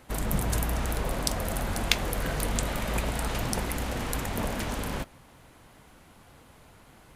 Street Scene - After The Rain - Pedestrian & Raindrops
Recorded with a - Zoom 4n pro - (during and) after the rain in the middle of the city.
ambience, field-recording, noise, city, sound, ambient, traffic, street, people, soundscape